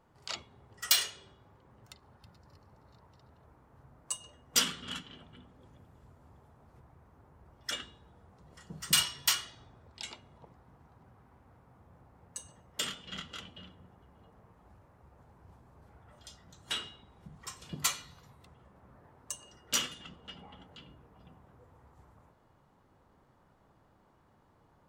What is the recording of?
FOLEY Ext Gate Metal 001
This is a metal latch on a gate, which I'm opening, and it closes automatically with a spring. Nice latch sounds. Night exterior.
Recorded with: Sanken CS-1e, Fostex FR2Le
close, gate, hinge, latch, metal, open